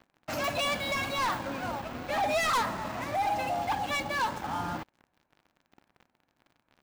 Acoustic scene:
residential area